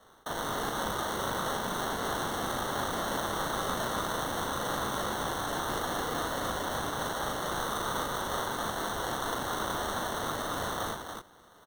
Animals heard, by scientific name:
Psaltoda plaga